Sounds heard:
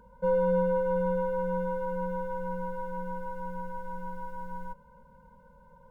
musical instrument, music